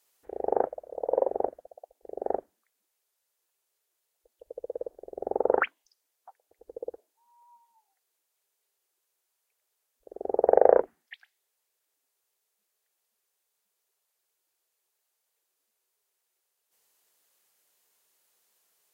Frogs And Toads
A stereo field-recording of frogs (Rana temporaria) and toads (Bufo bufo) in a pond at the mating season. The lower pitched croaks are probably all frogs. The higher pitched qwarks are male toads (the females are mute) which have been grabbed by a frog or another male toad.Two Tawny Owls are also heard in the distance. Rode NT4 > FEL battery pre-amp > Zoom H2 line in.
field-recording, stereo, water, rana-temporaria, xy, toads, frogs, croak, bufo-bufo, qwark, splash, plop